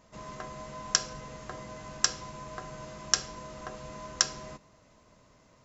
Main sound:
valve